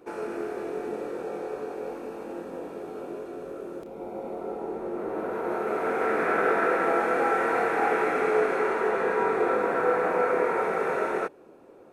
Drone 2 [thunder tube]
This deep, roaring drone clip was modified from a thunder-tube instrument.
deep, thunder